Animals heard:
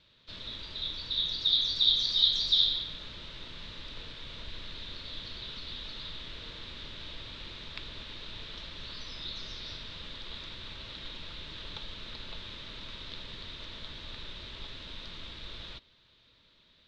Canada Warbler, Ovenbird